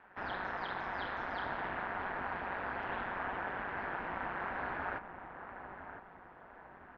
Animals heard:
Ovenbird, Red-eyed Vireo